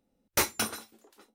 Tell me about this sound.
Break of a Small Part of a Lightbulb that Falls on the Ground
wooden, break, light, bulb, fall, glass, falls, shatter, ground, small, crash, smash, part, light-bulb, wood